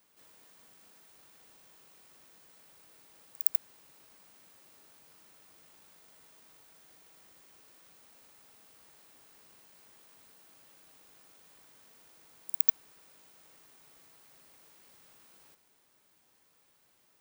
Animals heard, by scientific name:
Poecilimon deplanatus